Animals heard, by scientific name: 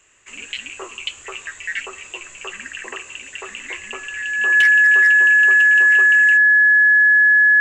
Boana bischoffi, Boana faber, Leptodactylus latrans, Sphaenorhynchus surdus